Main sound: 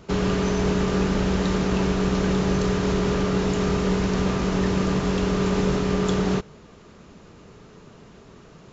pump